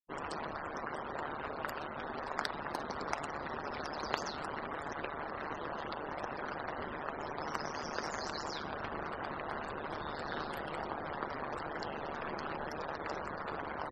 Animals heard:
Chestnut-sided Warbler, Mourning Warbler